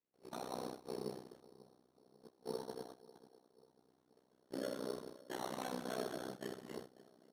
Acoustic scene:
subway station